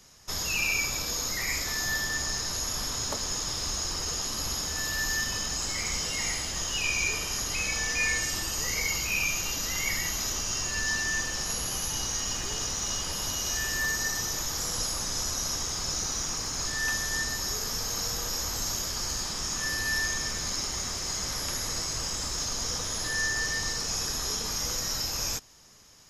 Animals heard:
Amazonian Motmot, Hauxwell's Thrush, Plain-winged Antshrike, Rufous-capped Antthrush